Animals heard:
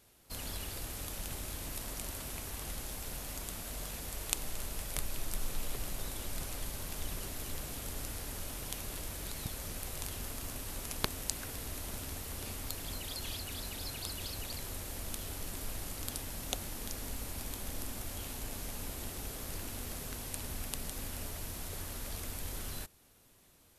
Hawaii Amakihi